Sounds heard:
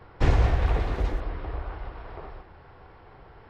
explosion